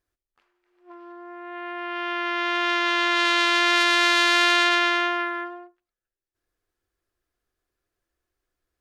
Part of the Good-sounds dataset of monophonic instrumental sounds.
instrument::trumpet
note::F
octave::4
midi note::53
good-sounds-id::2921
Intentionally played as an example of bad-dynamics-errors